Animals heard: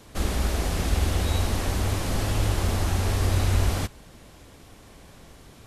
Eastern Wood-Pewee